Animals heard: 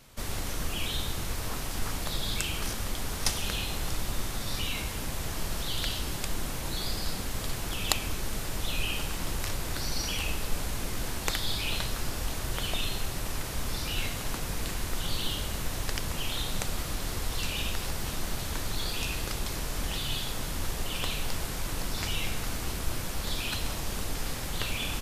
Red-eyed Vireo